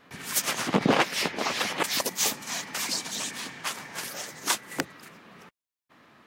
MySounds GWAEtoy Squeaky
field, recording, TCR